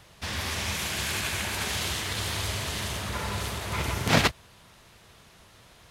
Windy day with snow and occassional bird chirping, opening the windows and recording looking out from the window with sounds from the parking lot and a construction site nearby.
Recorded by Huawei Prime phone whch unfortunately made some sound crop itself in the last part. Recording date: 04.02.2019
sound, chat, corporate, construction-workers, construction, birds, chirp, noise, workers, winter, snow, kitchen, hum, parking-lot, water, wind, talking, field-recording, people, february, cars, ambience, snowy, construction-site, street, background, window, chirping